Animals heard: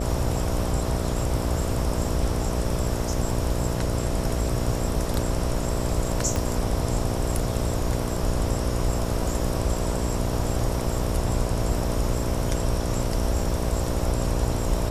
unidentified bird